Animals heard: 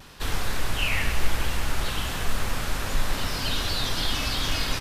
Ovenbird, Red-eyed Vireo, Veery